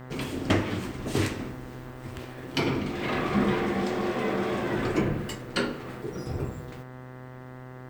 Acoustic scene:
elevator